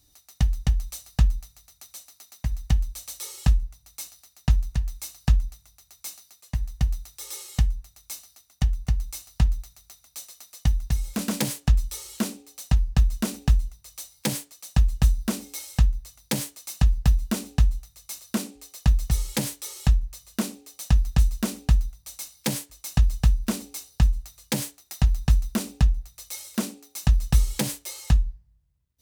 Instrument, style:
drum kit, funk